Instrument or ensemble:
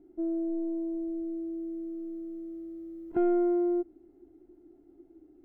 electric guitar